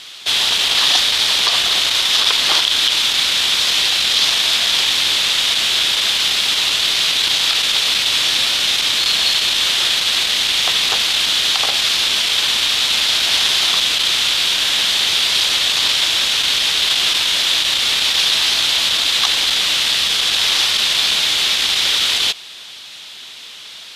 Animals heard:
Black-throated Green Warbler